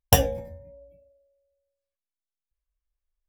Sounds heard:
thump and thud